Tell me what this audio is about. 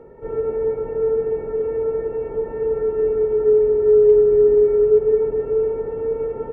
Horror Drone w/Feedback
Ambient, Atmosphere, Dark, Drone, Feedback, Horror